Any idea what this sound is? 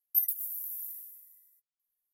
Bright digital GUI/HUD sound effect created for use in video game menus or digital sound application. Created with Xfer Serum in Reaper, using VSTs: Orbit Transient Designer, Parallel Dynamic EQ, Stillwell Bombardier Compressor, and TAL-4 Reverb.
application, artificial, automation, bleep, blip, bloop, bright, click, clicks, command, computer, data, digital, effect, electronic, game, gui, hud, interface, machine, noise, pitch, serum, sfx, short, sound-design, synth, synthesizer, windows